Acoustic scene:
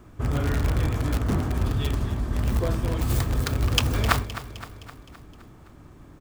crowded indoor